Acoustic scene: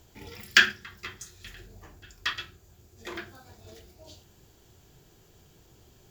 restroom